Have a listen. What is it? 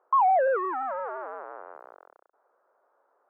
Simple retro video game sound effects created using the amazing, free ChipTone tool.
For this pack I selected the LOSE generator as a starting point.
It's always nice to hear back from you.
What projects did you use these sounds for?
retro, 8-bit, lose, eightbit, computer, over, again, problem, video, loose, death, arcade, fail, end, chip, loser, failure, deadly, classic, electronic, hurt, game, damage, finish, raw, start, hit